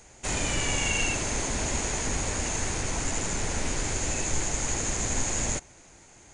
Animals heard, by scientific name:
Physalaemus albonotatus